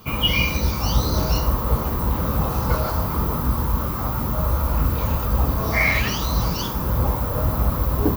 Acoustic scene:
park